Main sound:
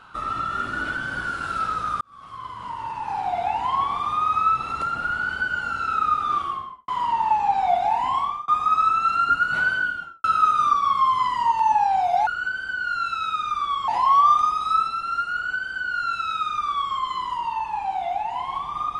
siren